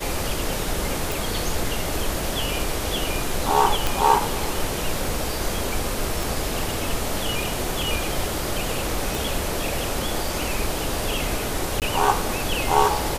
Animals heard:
American Robin, Common Raven, Pacific-slope Flycatcher